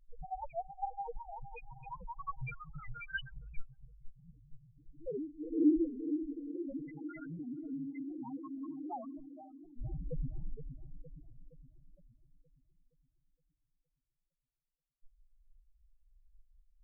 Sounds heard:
keyboard typing, light switch, running water, toilet flushing